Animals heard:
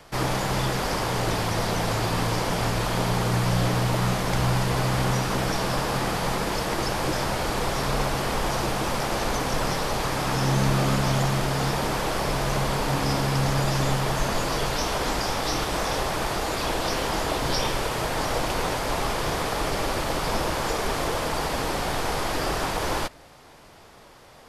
Cabanis's Wren